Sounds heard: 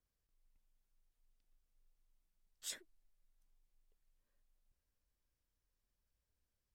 sneeze, respiratory sounds